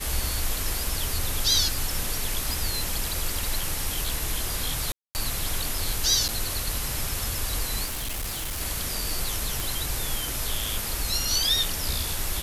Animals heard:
Eurasian Skylark, Hawaii Amakihi